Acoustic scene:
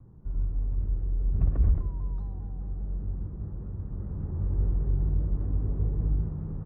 car